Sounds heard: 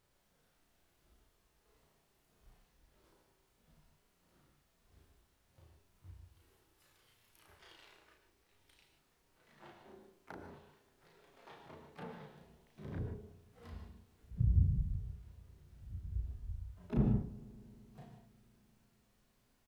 door open close, footsteps, keychain, light switch